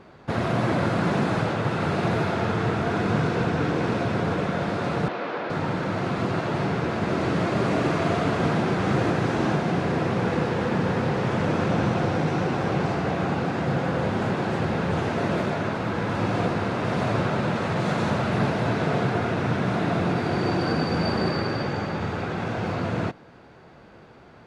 Sounds in an in-door go kart racing place.
Recorded with iPodTouch 4G. Edited with Audacity.
go-kart, slide, engine, racing, motor, automobile, tyres, tires, berlin, driving, vehicle, engines, vehicles, squeak, motors, kart, drive, race, tire, gokart, skid, fun, squeaking, skidding, go-cart